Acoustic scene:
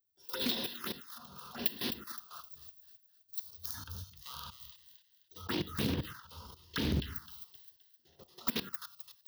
kitchen